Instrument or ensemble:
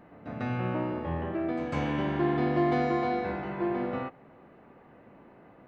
solo piano